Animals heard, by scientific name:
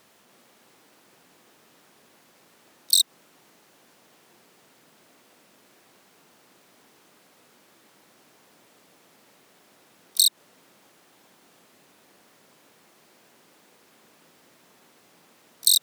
Eugryllodes pipiens